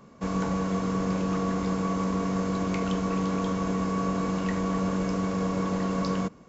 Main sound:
pump